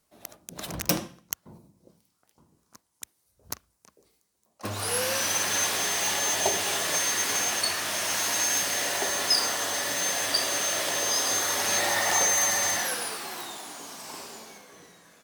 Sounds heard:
door open close, vacuum cleaner